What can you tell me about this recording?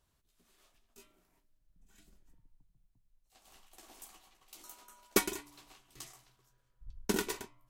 RG Alien Drink
A drink being prepared, which features: ice, the glass, stirring, pouring, liquid sounds.
drink, drink-prepare, kitchen, liquid